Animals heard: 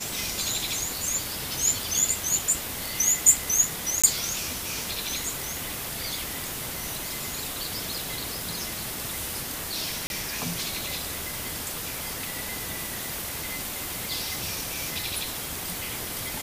Red-cheeked Cordonbleu